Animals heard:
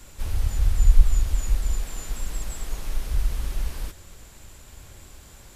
Golden-crowned Kinglet